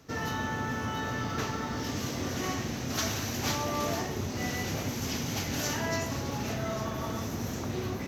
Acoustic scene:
crowded indoor